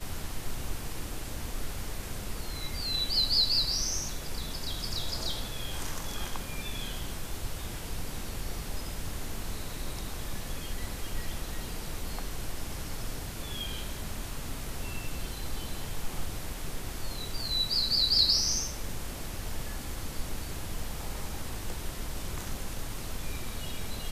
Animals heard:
Black-throated Blue Warbler, Blue Jay, Hermit Thrush, Ovenbird, Winter Wren